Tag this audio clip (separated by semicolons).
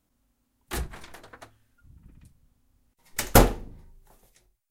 wooden; door; close; opening; doors; wood; closing; open